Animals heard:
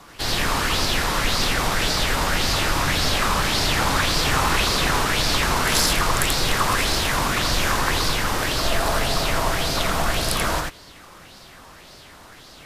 Eastern Chipmunk, Yellow-bellied Sapsucker